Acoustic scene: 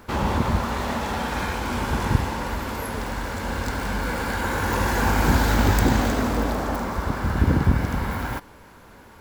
street